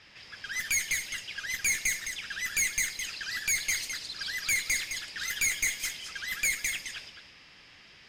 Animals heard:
D'Arnaud's Barbet